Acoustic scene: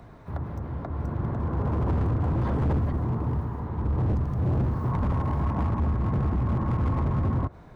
car